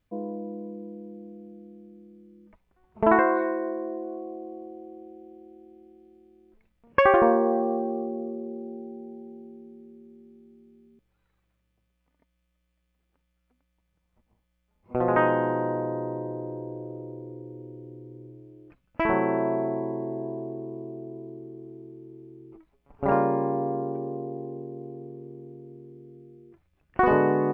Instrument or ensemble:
electric guitar